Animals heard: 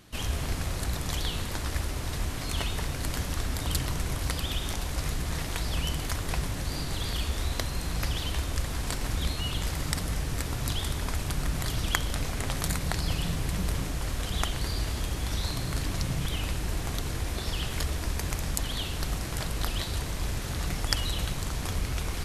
Eastern Wood-Pewee, Red-eyed Vireo